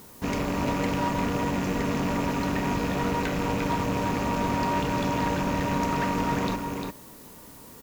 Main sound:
pump